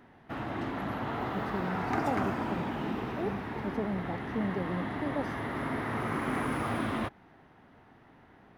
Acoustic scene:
street